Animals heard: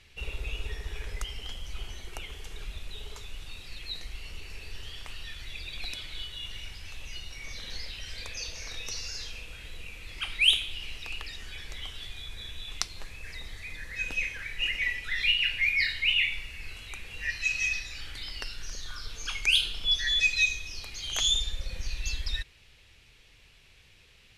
Hawaii Amakihi, Iiwi, Red-billed Leiothrix, Warbling White-eye